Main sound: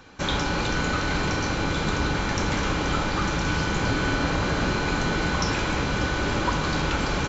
pump